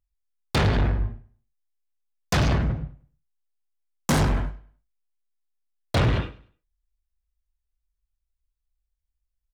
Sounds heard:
thump and thud